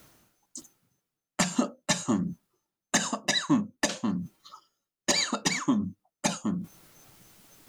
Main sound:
cough